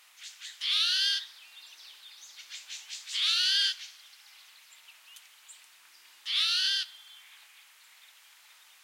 2012-04-29 spotted towhee
I went to record at a wildlife refuge today and I expected it to be quiet but unfortunately a huge train would pass every few minutes and also airplanes were constantly flying around. But in any case at one point this spotted-towhee came close to the mics and with a highpass filter it became an ok recording. He made two types of sounds, which was nice of him to share.
Recorded with a pair of AT4021 mics into a modified Marantz PMD661 and edited with Reason.